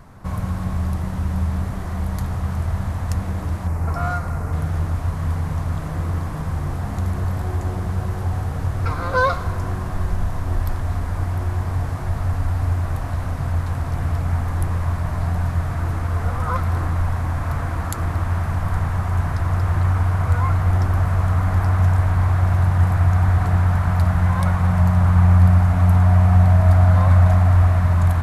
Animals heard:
Canada Goose